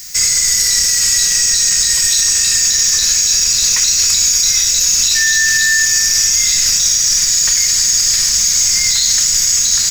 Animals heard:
Rufous-fronted Antthrush, Spot-winged Antshrike